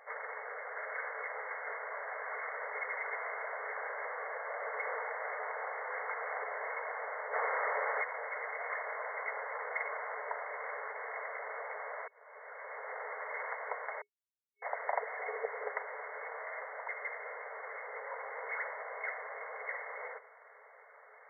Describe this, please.
Singing sparrows in the yard.
It was recorded with Canon PowerShot S3IS camera at University campus in Nizhyn, Ukraine, Spring 2009.
No software was used for correction.
bird, birds-singing, outdoors, spring